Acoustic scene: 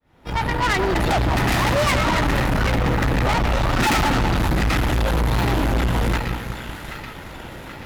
park